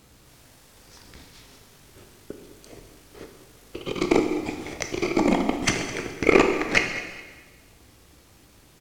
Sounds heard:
tools